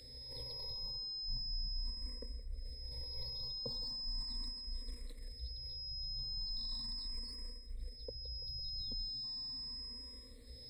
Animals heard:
Eurasian Skylark